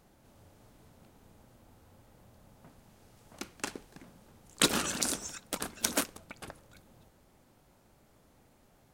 Vomit, puking wet corn rice into garbage trash can
Vomiting, puking wet corn or rice into garbage can